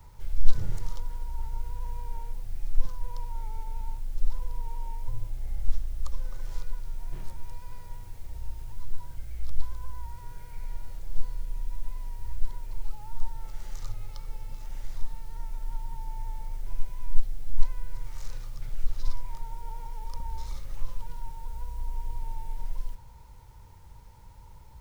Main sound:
mosquito